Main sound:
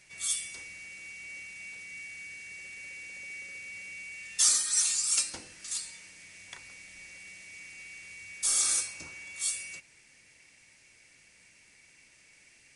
power saw